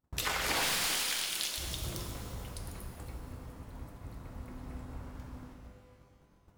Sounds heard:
water, splash and splatter, liquid